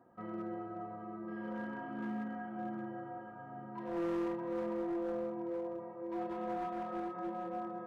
Simultaneous Notes
Series of notes played simultaneously and then mixed.
Echo, Verbate, ReaDelay, Notes, ReaPitch, Stereo